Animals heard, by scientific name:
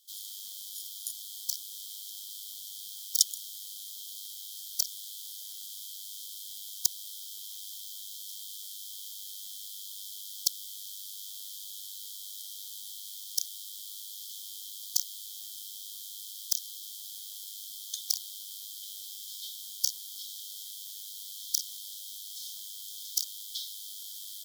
Poecilimon hamatus